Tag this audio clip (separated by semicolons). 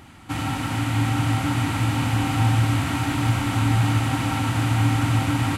boiler; industrial; machinery